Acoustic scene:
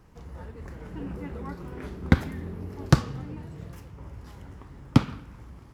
residential area